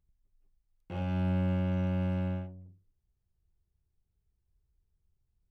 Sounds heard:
bowed string instrument, musical instrument, music